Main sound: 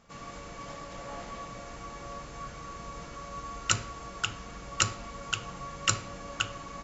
valve